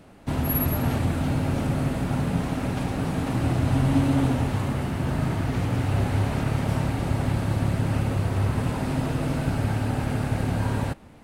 sound of a mobile stand of mexican deserts in a street. Recorded with AKG perception 120 and a Tascam cd-40 in Mono. Sonido de un camotero pasando por la calle
street, whistle, silbido, camotero, calle